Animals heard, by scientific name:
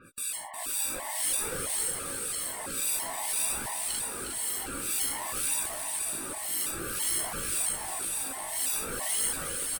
Uromenus rugosicollis